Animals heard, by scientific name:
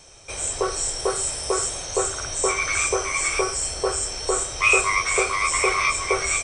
Boana albomarginata, Boana faber